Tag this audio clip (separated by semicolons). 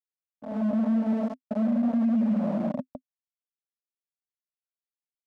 carol; christmas; ebenezer; scrooge